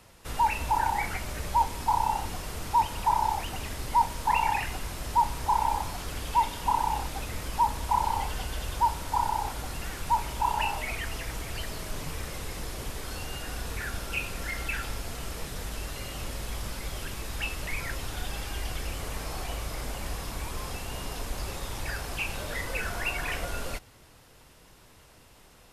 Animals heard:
Ring-necked Dove